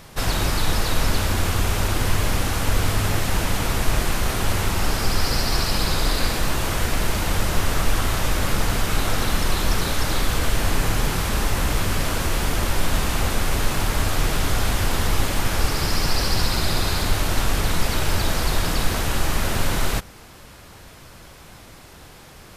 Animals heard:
Ovenbird, Pine Warbler